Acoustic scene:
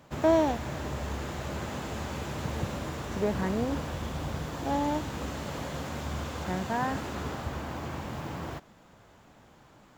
residential area